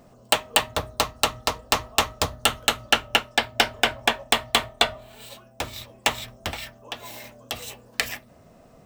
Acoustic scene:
kitchen